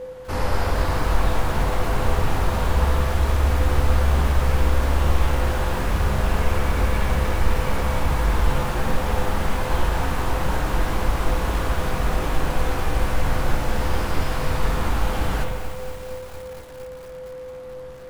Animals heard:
Pine Warbler